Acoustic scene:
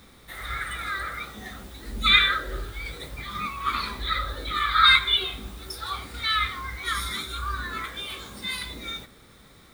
residential area